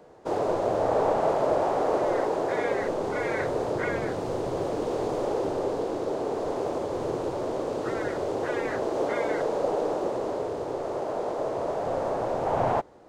Recorded in the Tanami Desert Central Australia. Wind blowing through a Hakea Tree and nearby grasses. You can also hear the occasional Raven in the distance.
i have added some equalisation to this track, taking out the rumble from the wind. If you would like it without equalisation go to Wind Hakea #1 No EQ
weather, soundscape, atmosphere, windy, crow, ambience, ambient, ambiance, wind, nature, atmos, raven, field-recording, trees